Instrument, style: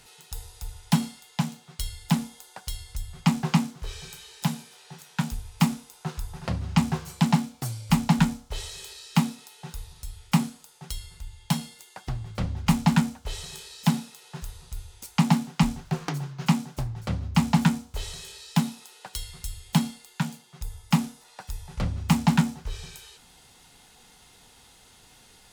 drum kit, neworleans